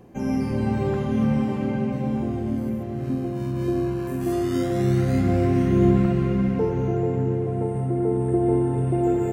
Time Is Running Out track with nice and warm sound. Track features piano and guitar. Space pad. Plugins Omnisphere. Ableton 9, 11 Midi Channels.BPM 103.